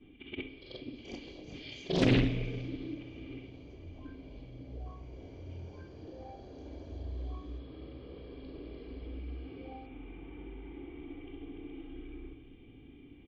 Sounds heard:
footsteps, phone ringing, window open close